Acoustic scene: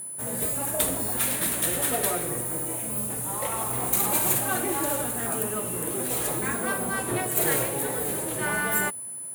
cafe